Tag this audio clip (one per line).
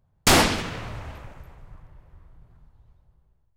fire-arm
firearm
firing
gun
machine-gun
munition
pistol
rifle
shoot
shot
weapon